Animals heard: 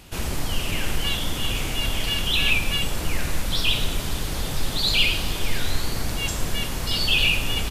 Eastern Wood pewee, Red-breasted Nuthatch, Red-eyed Vireo, Veery